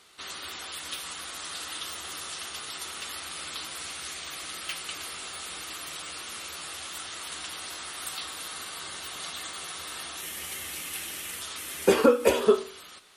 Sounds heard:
running water